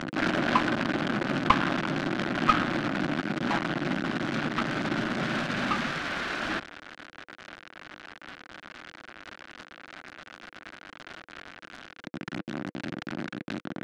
urinal flush roomy aimed at wall, closeup, and super-closeup
close, flush, roomy, urinal